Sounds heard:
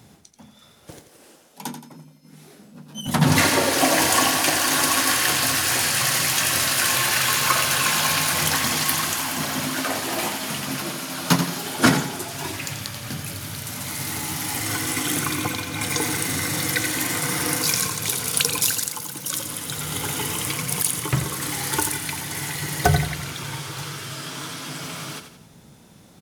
running water, toilet flushing